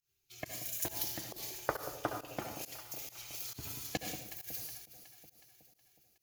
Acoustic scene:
kitchen